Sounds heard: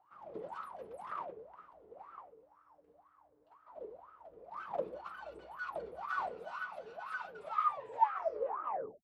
vehicle